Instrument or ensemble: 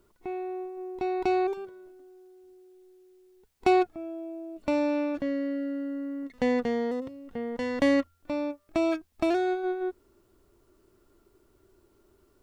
acoustic guitar